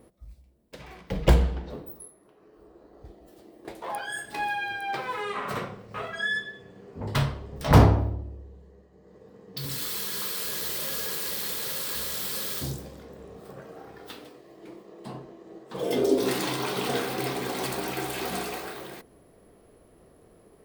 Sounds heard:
door open close, footsteps, running water, toilet flushing